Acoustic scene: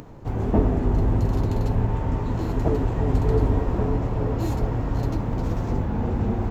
bus